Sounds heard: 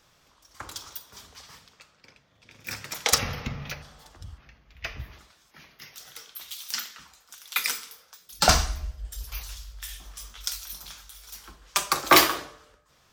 door open close, footsteps, keychain